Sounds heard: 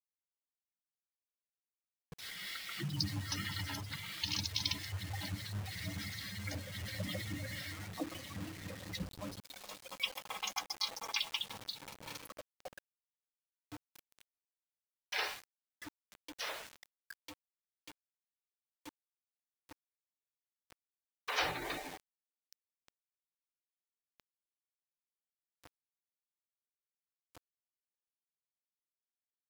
door open close, running water